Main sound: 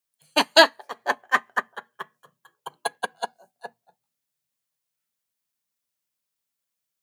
laughter